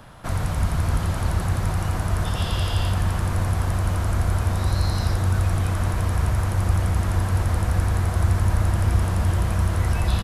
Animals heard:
Red-winged Blackbird, Warbling Vireo